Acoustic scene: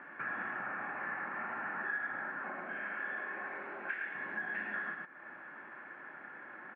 elevator